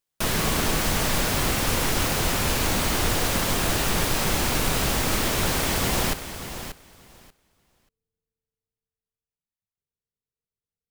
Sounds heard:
acoustic guitar, strum, guitar, plucked string instrument, musical instrument, music